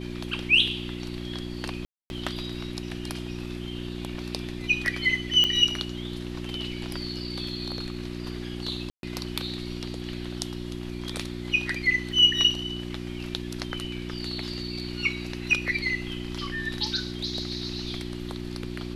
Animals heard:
Apapane, Hawaii Amakihi, Iiwi